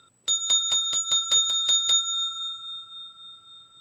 service bell multi
The sound of a desktop service bell hit or rung once mostly for attention, or service. Sometimes this bell, or sound is used as a times up sound for contests, or to end a competition, or match.
bell, desktop-service-bell, multi-rings, noise, ring, service-bell, sound, times-up-bell